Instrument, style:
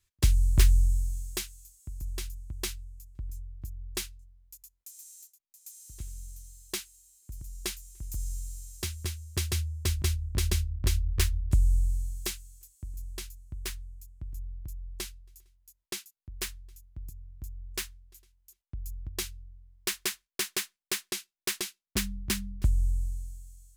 drum kit, rock